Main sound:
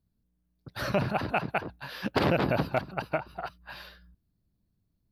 laughter